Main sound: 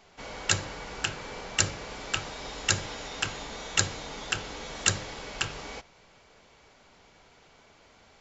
valve